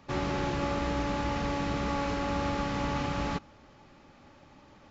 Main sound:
fan